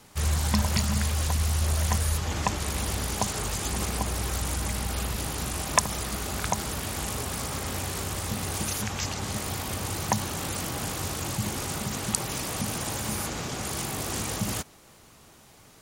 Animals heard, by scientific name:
Tettigettalna josei